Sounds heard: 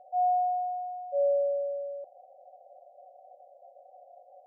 doorbell, door, domestic sounds and home sounds, alarm